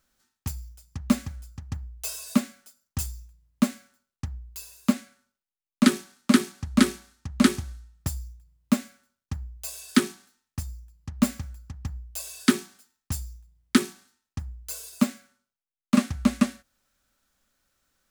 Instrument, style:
drum kit, funk